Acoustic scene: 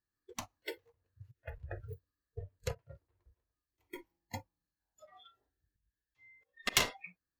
kitchen